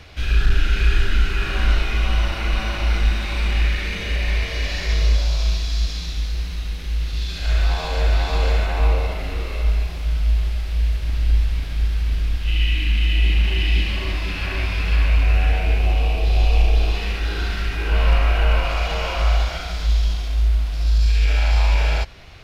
Inspired by amliebsch's "voice from hell" sound, I decided to take a crack at making something similar. This was made with my own voice. If you want to know what it's saying, it's:
To invoke the hive-mind representing chaos.
Invoking the feeling of chaos.
With out order.
The Nezperdian hive-mind of chaos. Zalgo.
He who Waits Behind The Wall.
ZALGO!
Just slowed and pitched down immensely and then with some added reverb to give it the creepy effects that I wanted to. I think it would make a really great ambiance to a creepy horror scene in some creepy abandoned....wherever you would expect to hear these kinds of sounds.
Credits to amliebsch for giving me the idea!